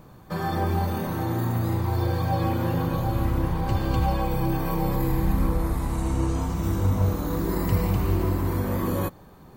I made this in garage band for fun using the piano roll feature. I really liked how it came out and figured that someone might want to use it in a horror game / Movie / whatever.
I did my best to make it loopable but it might not sound quite right.